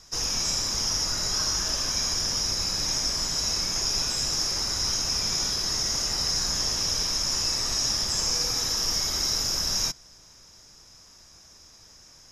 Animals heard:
Hauxwell's Thrush, Mealy Parrot